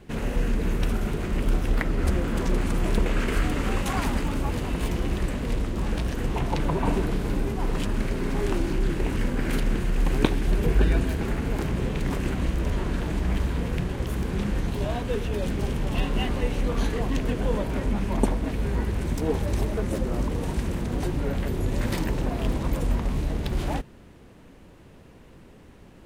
ambience, flee market, between rows
ambience, field-recording, Russia, St-Peterburg